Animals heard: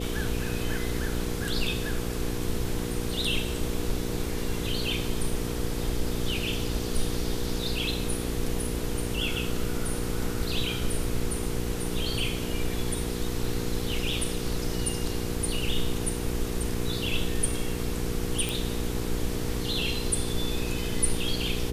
American Crow, Black-capped Chickadee, Eastern Chipmunk, Hermit Thrush, Ovenbird, Red-eyed Vireo